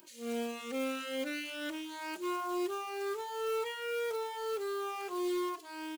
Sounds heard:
wind instrument and woodwind instrument, musical instrument, music